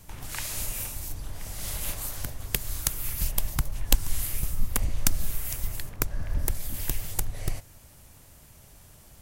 Field recordings from Sint-Laurens school in Sint-Kruis-Winkel (Belgium) and its surroundings, made by the students of 3th and 4th grade.